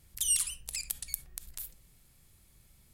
16 Ratón chillando
A mouse going "squeek"